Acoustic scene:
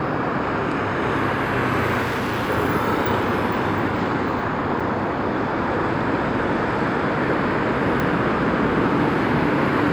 street